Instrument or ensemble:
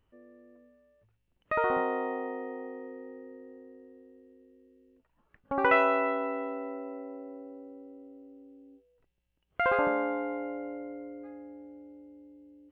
electric guitar